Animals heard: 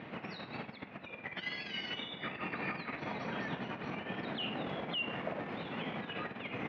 Apapane, Hawaii Amakihi